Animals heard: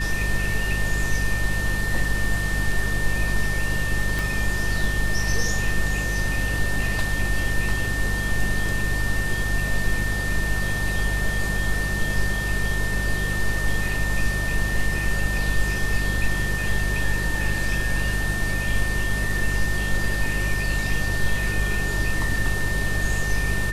Andean Motmot